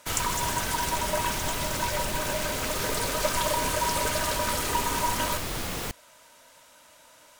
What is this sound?
20190102 Spraying Water into Toilet 3
bathroom, spray, toilet, water